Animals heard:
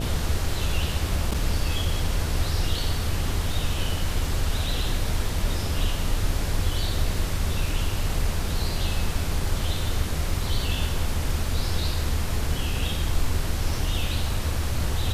Red-eyed Vireo